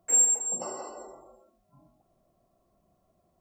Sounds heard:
squeak